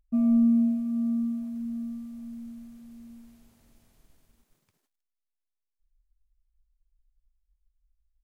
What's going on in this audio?
Couv Verre 1